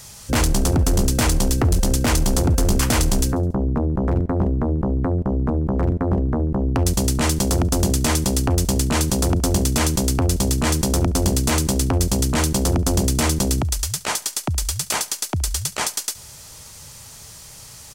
Plays somewhere in Sonic old video games, created in LMMS